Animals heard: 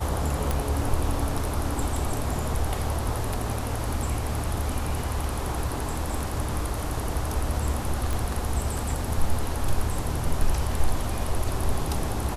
Tufted Titmouse